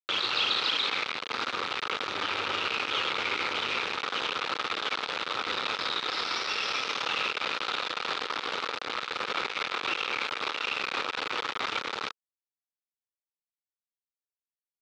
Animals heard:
American Robin, Black-and-white Warbler, Black-throated Blue Warbler, Mourning Warbler, Scarlet Tanager